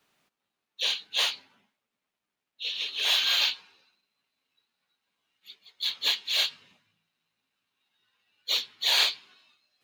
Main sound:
sniff